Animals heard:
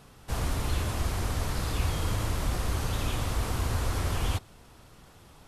Red-eyed Vireo